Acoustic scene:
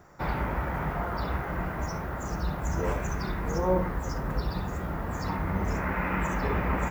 residential area